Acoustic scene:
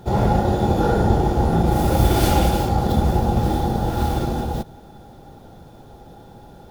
elevator